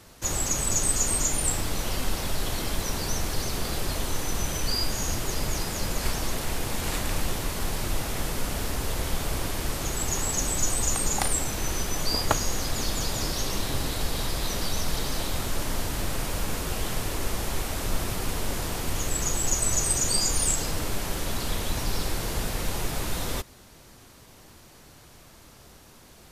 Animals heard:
Black-throated Green Warbler, Blackburnian Warbler, Magnolia Warbler, Nashville Warbler, Ovenbird, Red-breasted Nuthatch